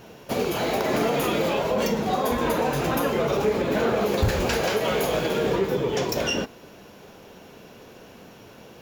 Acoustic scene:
cafe